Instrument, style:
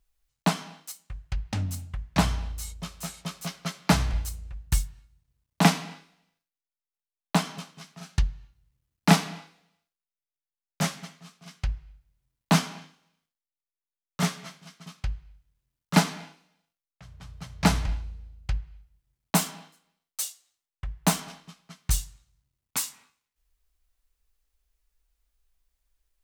drum kit, rock